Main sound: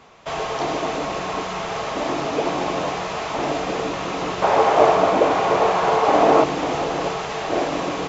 pump